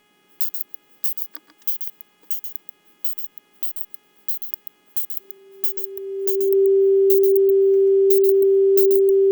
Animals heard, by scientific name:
Isophya pyrenaea